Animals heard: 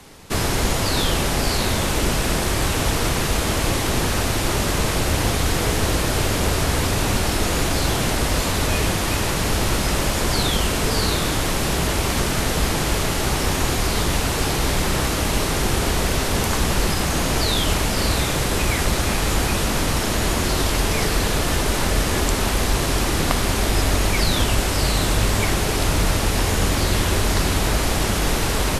Rufous-collared Sparrow